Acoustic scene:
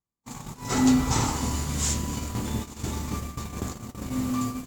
elevator